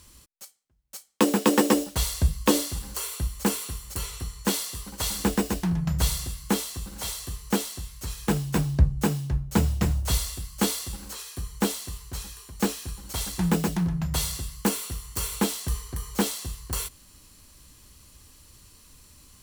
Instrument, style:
drum kit, rock